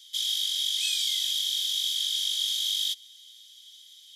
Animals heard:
Gray Catbird